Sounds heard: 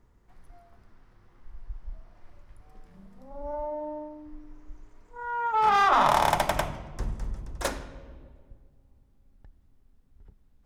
keys jangling, domestic sounds and home sounds